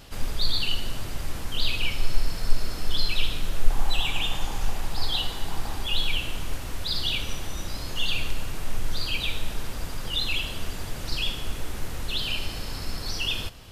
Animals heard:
Black-throated Green Warbler, Dark-eyed Junco, Eastern Wood pewee, Golden-crowned Kinglet, Pine Warbler, Red-eyed Vireo, Yellow-bellied Sapsucker